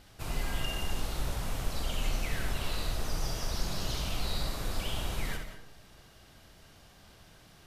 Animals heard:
Black-capped Chickadee, Chestnut-sided Warbler, Veery, Wood Thrush